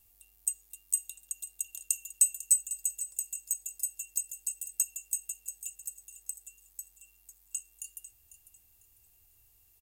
cay kasigi kisaltilmis HQ
spoon, tea, record, bad